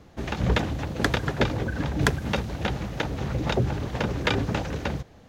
Horsewagon int start:drive slowly:stop
Horsewagon from 18th century
drive, horse, interior, start, stop, wagon